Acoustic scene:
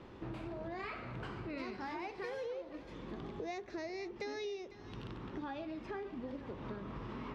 cafe